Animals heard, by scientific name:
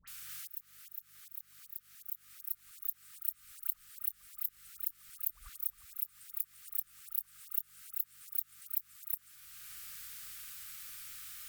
Platycleis sabulosa